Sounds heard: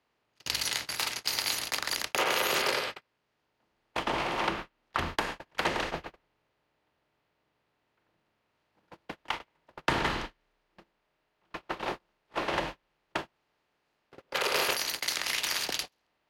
keychain, window open close